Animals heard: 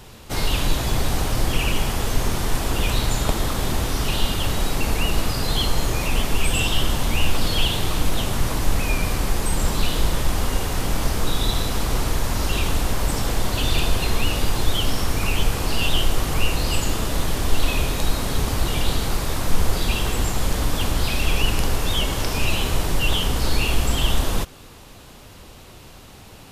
Red-eyed Vireo, Scarlet Tanager